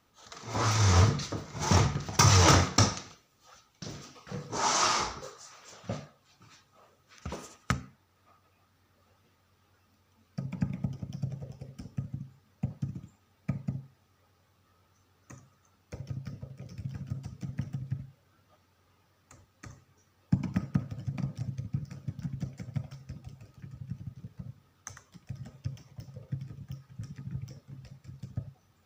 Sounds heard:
keyboard typing